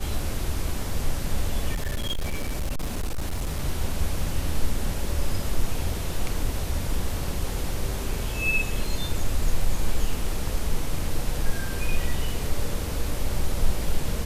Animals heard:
Black-and-white Warbler, Hermit Thrush